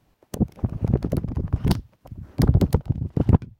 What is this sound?
This is the sound of book pages being flipped